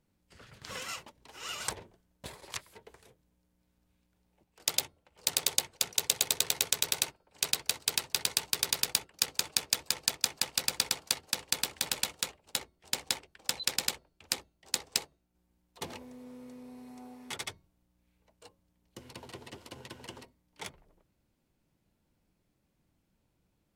By request - a daisywheel typewriter in various states of being. AKG condenser microphone M-Audio Delta AP
click, daisywheel, mechanical, motor, typewriter, typing